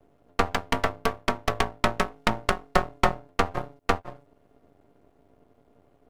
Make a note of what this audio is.
Pipe-Drum
Recorded plastic sectioned pipe unfolding. Nice rhythmic percussion.
percussion, pipe, pipe-sound, plastic, plastic-pipie-sound, rythm